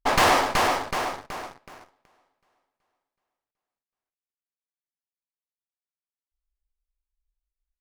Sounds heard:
clapping, hands